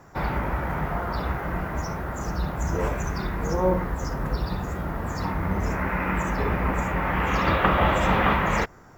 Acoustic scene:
residential area